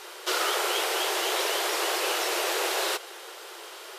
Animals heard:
American Crow, Great Crested Flycatcher, Ovenbird